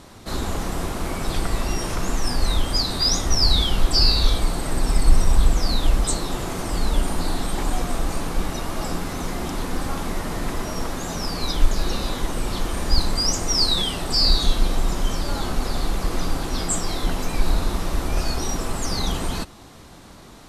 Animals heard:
Rufous-collared Sparrow, Yellow-faced Grassquit